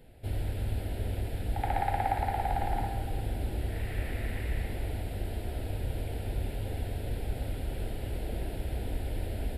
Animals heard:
unidentified bird